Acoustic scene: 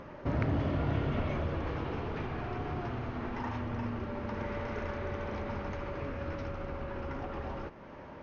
bus